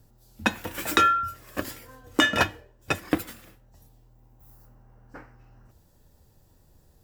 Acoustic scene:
kitchen